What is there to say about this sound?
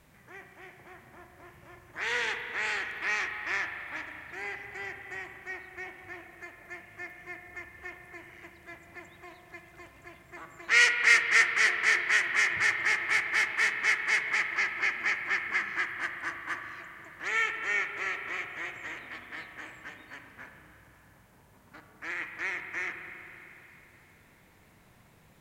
Canards andernos 2014 3
Des canards enregistrés dans le bassin d'Arcachon.
Some ducks I recorded in the South of France (near Bordeaux).